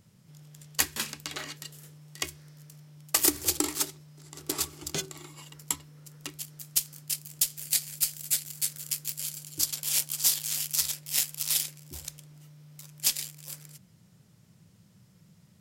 Stretching, clacking, and otherwise playing with a big plastic slinky.
Recorded with a Canon GL-2 internal microphone.
clack, request, slinky, stack, toy, toys, unprocessed